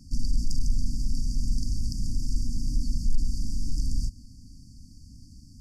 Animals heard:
Hermit Thrush